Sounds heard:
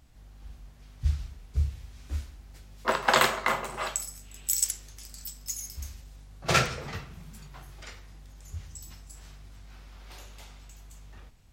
door open close, footsteps, keychain